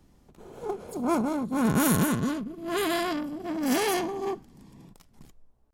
Rubbing and touching and manipulating some styrofoam in various ways. Recorded with an AT4021 mic into a modified Marantz PMD 661.
creak, funny, noise, rub, styrofoam